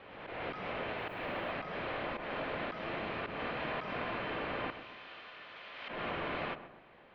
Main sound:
valve